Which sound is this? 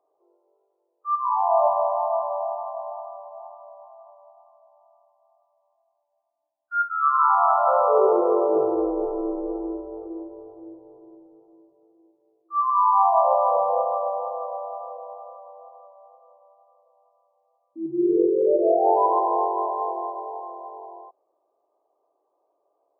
Flashback Synth
A series of synth sounds that can be used to precede or end a flashback or dream sequence in your project. Created in Soundtrap.